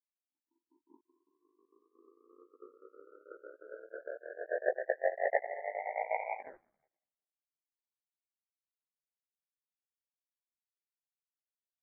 Power Overload
voltage, electricity, power